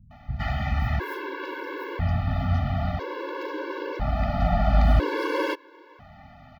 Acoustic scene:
street